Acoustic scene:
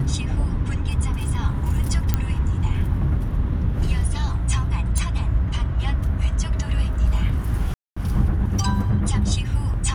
car